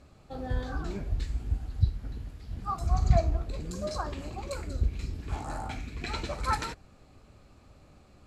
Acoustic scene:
park